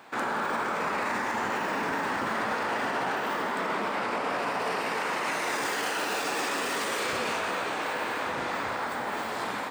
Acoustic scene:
street